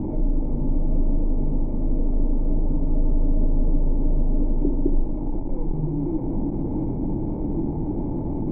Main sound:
car